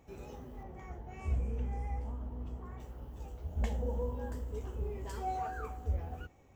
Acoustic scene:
park